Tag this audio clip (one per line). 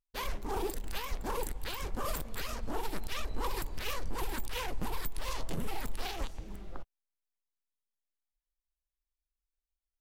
Sound
Window
Open
Library